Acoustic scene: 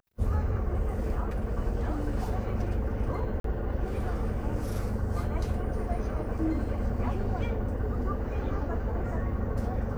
bus